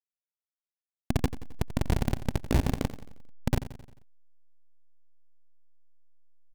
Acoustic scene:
subway